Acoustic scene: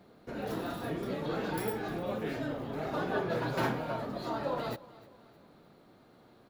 restaurant